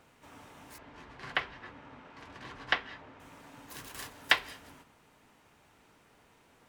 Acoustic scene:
kitchen